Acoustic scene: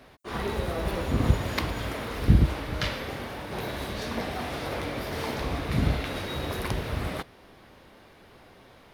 subway station